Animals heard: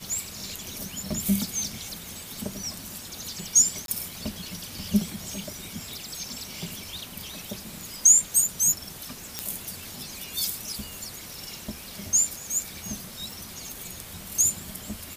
Red-cheeked Cordonbleu